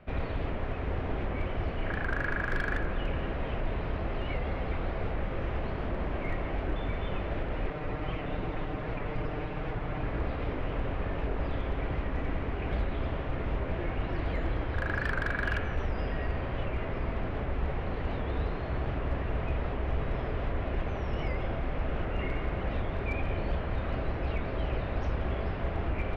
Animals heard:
Eastern Wood-Pewee, Red-winged Blackbird, unidentified bird